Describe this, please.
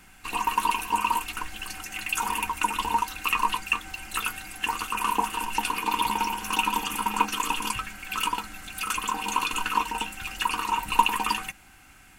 water in wc or piss
brook, or, piss, small, water